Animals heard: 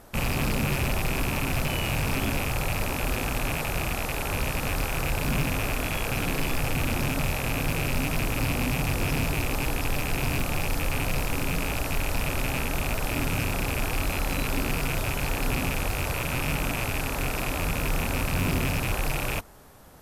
Hermit Thrush, White-crowned Sparrow